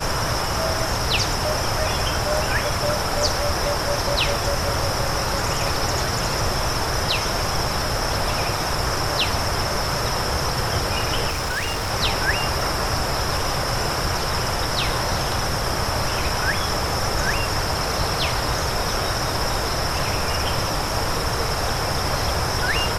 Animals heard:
Emerald-spotted Wood-Dove, Slate-colored Boubou